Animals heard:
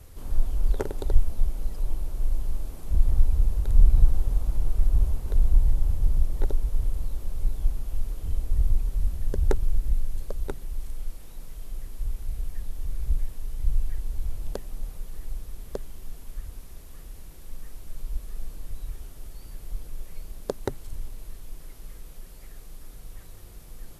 Erckel's Francolin, Eurasian Skylark